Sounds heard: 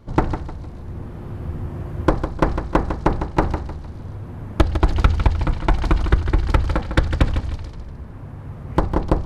knock, door, domestic sounds and home sounds